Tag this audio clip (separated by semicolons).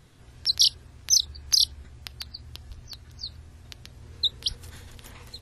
peeping; chirping; peep; chicken; chirp; chick